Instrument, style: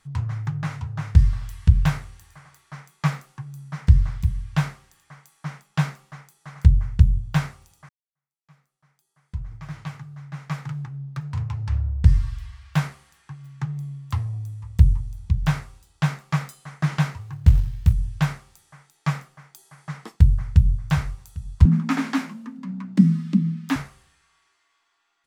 drum kit, rock